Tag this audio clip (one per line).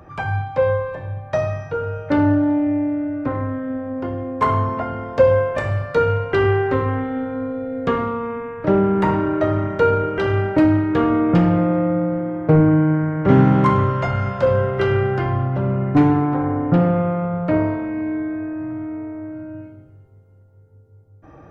acoustic
loop
piano
sample